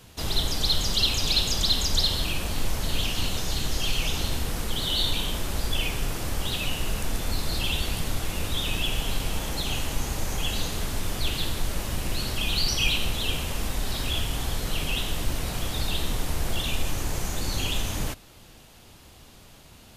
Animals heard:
Black-and-white Warbler, Ovenbird, Red-eyed Vireo, White-throated Sparrow